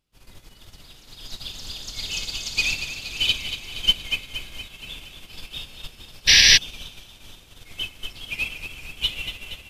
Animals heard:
American Robin, Black-throated Blue Warbler, Black-throated Green Warbler, Ovenbird, Red-eyed Vireo, Wood Thrush